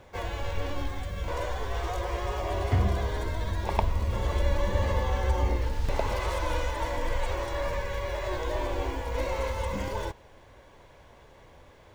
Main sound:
mosquito